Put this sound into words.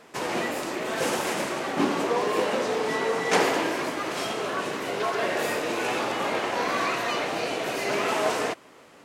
Passenger security screening at San Francisco International Airport (SFO). This recording was captured behind the Terminal 3 TSA checkpoint on July 10, 2008, with a hand-held Nagra ARES-M miniature digital recorder with the clip on XY (green band) microphone. The recording was taken from the same position as the 2006 version; note the sound of the newly-installed "puffer" machine (on the right) being used to screen selected passengers for explosives.